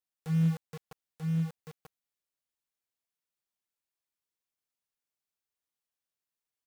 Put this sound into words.
sound of an air blown into bottle